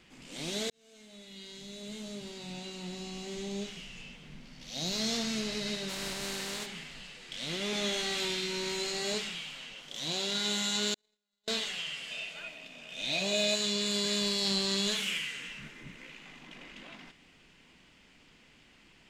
Audio of a large tree branch being sawed with a chainsaw near the University of Surrey lake. I have reduced frequencies below 100Hz due to wind interference. The recorder was approximately 20 meters from the chainsaw.
An example of how you might credit is by putting this in the description/credits:
The sound was recorded using a "Zoom H6 (XY) recorder" on 9th February 2018.